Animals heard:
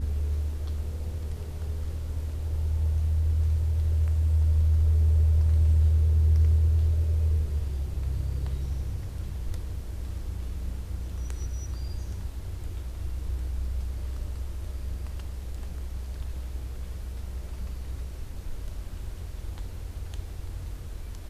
Black-throated Green Warbler